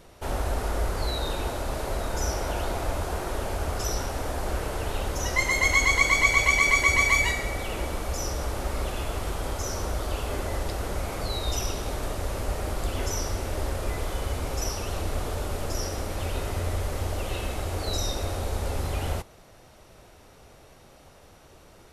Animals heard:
Eastern Kingbird, Pileated Woodpecker, Red-eyed Vireo, Red-winged Blackbird